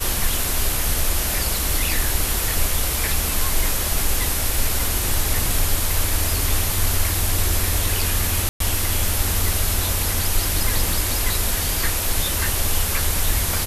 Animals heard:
Erckel's Francolin, Hawaii Amakihi